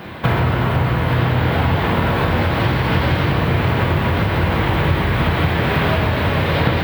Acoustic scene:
residential area